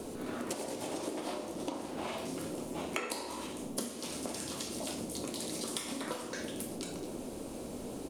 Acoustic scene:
restroom